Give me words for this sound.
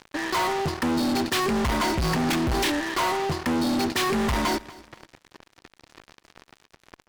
Em 91-bpm Low Key Guitar Groove B
I created the beat using Ableton. I recorded the guitar part on my Fender Strat, useing warping Ableton to tighten up my playing. I used a Peavey mic (away from comp will check model when I get home) going to a fast track ultra audio driver.
91-bpm, beat, drum-loop, drums, latin, loop